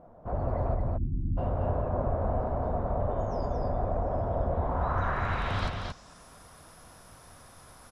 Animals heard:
Red-winged Blackbird, Song Sparrow